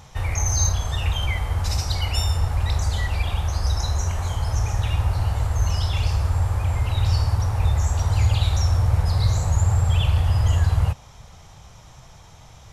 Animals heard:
Gray Catbird